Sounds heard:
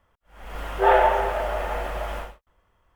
train, rail transport, vehicle